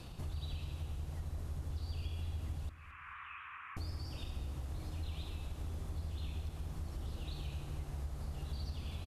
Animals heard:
Red-eyed Vireo